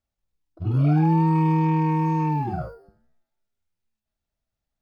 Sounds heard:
alarm